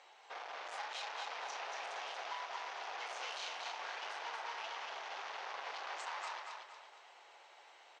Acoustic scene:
subway